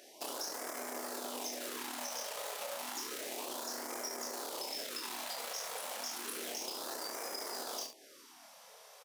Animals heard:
Eastern Chipmunk, Yellow-rumped Warbler